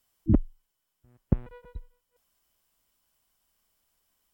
YP 120bpm Plague Beat A01
Add spice to your grooves with some dirty, rhythmic, data noise. 1 bar of 4 beats - recorded dry, for you to add your own delay and other effects.
No. 1 in a set of 12.
drum, minimalist, uptempo, percussion, 4-beat, urban, glitch, rhythm, drum-loop, idm, drums, minimal, 1-bar, percs, data, glitchy, beat, percussive, electronic, noise, 120bpm, percussion-loop, rhythmic, digital, glitchcore, drum-pattern, 120-bpm, loop, dance, up-tempo